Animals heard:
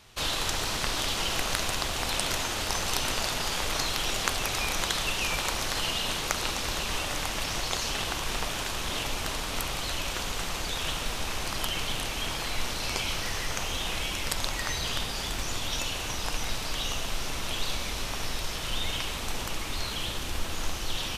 American Robin, Black-capped Chickadee, Black-throated Blue Warbler, Indigo Bunting, Red-eyed Vireo, Rose-breasted Grosbeak